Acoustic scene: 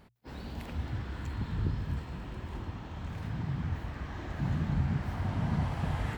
street